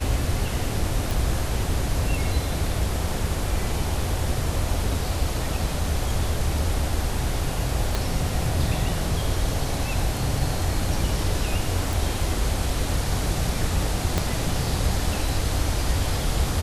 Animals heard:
Wood Thrush, unidentified bird